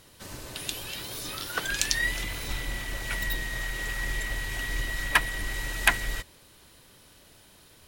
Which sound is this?
reading software off of DVD, hard drive noises, light fan noises, mouse clicks
Inserting, reading, launching a program, and ejecting a DVD-R in a USB disc drive (repackaged "hp DVDRAM GU90N" laptop drive) with the occasional rumble of a 2TB 7200RPM internal hard drive (in an enclosure) and mouse clicks. computer fan may be audible in background. Contains seek noises.
recorded on Blue Yeti in omnidirectional mode and denoised in RX 8 (drive whine re-enhanced though as noise removal made it quieter)
Labels added to audio in FL Studio Edison
cd, cd-r, cdr, cd-rom, cdrom, click, computer, denoised, disc, disc-drive, disk, disk-drive, drive, dvdr, fan, hard-drive, hdd, hp, motor, mouse, mouse-click, vibrating, yeti